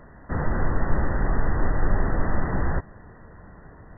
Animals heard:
Ovenbird, Wood Thrush